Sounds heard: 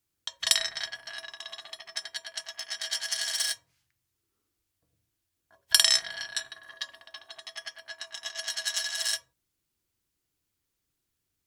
coin (dropping), domestic sounds and home sounds